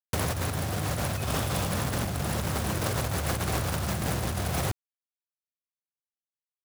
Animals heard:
Red-winged Blackbird